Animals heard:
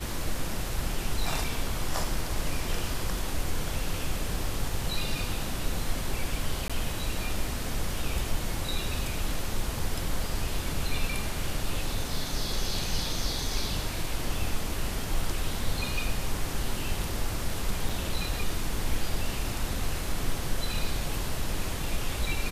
Blue Jay, Ovenbird, Red-eyed Vireo